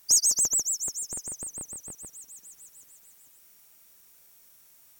Simple FX sounds created with an oscillator modulated by an envelope and an LFO that can go up to audio rates.
The first LFO starts almost at audio rates but the FM level was kept quite low. A second LFO at a slow rate was added.
Created in Reason in March 2014